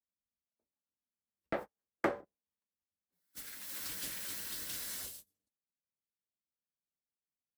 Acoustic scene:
kitchen